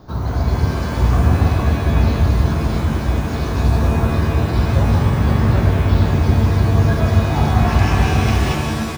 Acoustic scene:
park